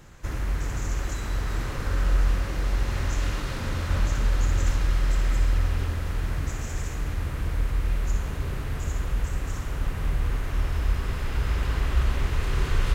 A morning, when it was still dark. A small side street in town with a
Robin singing, some cars driving over the cobbled street and a woman
walking by. Sometimes tracks like this tell a story. Soundman OKM II with the A3 device and a Sharp Minidisk MD-DR 470H recorder I used.
cars, city, cobblestones, field-recording, highheels, robin, street, traffic